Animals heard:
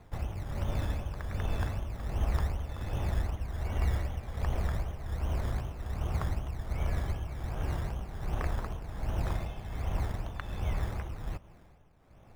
Blue Jay, Wood Thrush